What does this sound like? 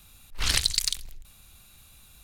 rubber anti stress ball being squished
recorded with Rode NT1a and Sound Devices MixPre6
slime, horror, flesh, horror-effects, squelch, horror-fx, zombie, brain, squish, mush, gross, blood, gore